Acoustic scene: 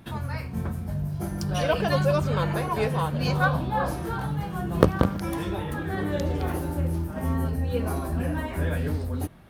crowded indoor